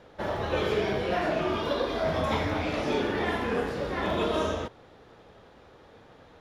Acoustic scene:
crowded indoor